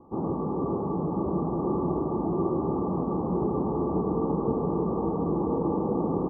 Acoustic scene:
subway station